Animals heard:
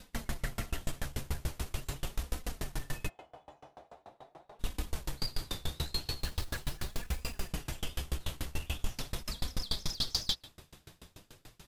American Robin, Black-capped Chickadee, Eastern Wood pewee, Hermit Thrush, Ovenbird, Scarlet Tanager